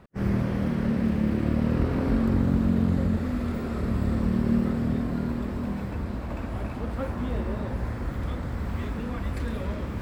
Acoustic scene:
residential area